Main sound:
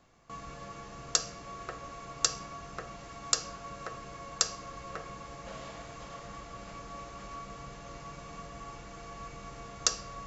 valve